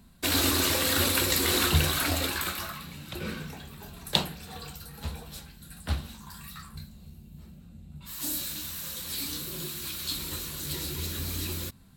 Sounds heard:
footsteps, running water, toilet flushing